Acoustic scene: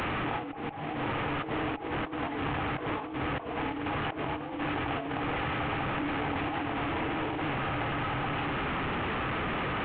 kitchen